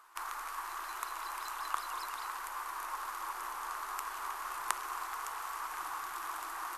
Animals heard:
Hawaii Amakihi